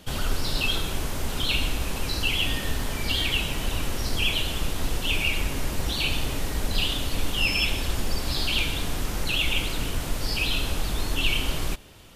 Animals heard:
American Crow, Hermit Thrush, Red-eyed Vireo